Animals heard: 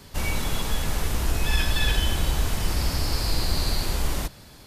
Blue Jay, Hermit Thrush, Pine Warbler